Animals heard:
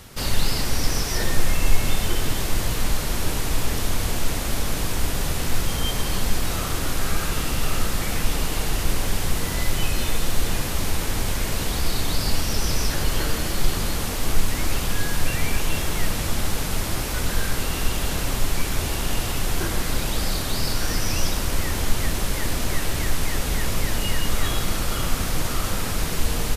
American Crow, Hermit Thrush, Northern Cardinal, Northern Parula, Red-winged Blackbird, Yellow-rumped Warbler